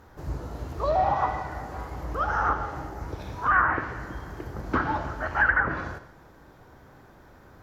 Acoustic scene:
residential area